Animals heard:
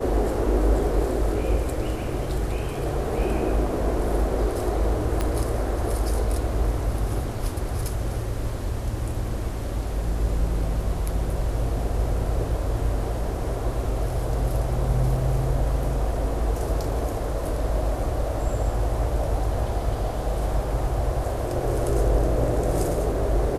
Great Crested Flycatcher